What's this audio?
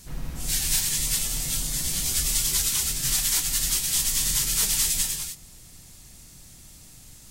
Shaking a pompom in front of a cheap Radio Shack clipon condenser.